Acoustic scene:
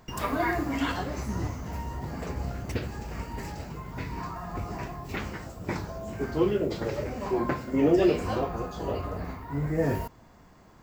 crowded indoor